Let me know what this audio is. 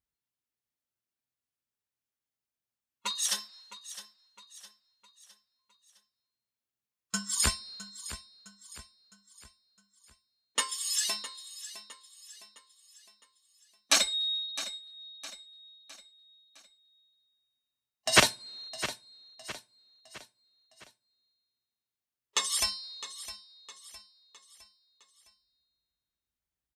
Sword Sounds 01
Scraping two kitchen knives together to get that classic "shing" sound. Recorded on iPhone 6S and cleaned up in Adobe Audition.
metal, unsheath, sword, sheath, knife, blade, shing